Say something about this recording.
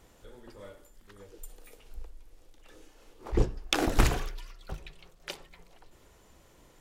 Recording of me pulling a keg out of a tub of water and putting it back in with a rode NT1-A condenser.
mud, muddy, slosh, Wet, sloshing